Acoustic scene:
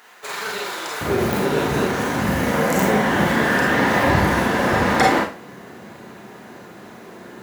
street